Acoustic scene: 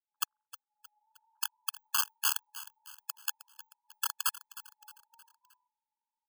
kitchen